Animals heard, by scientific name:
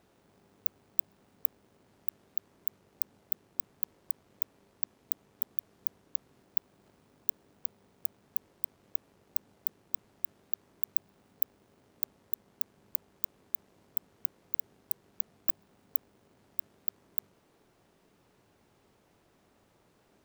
Cyrtaspis scutata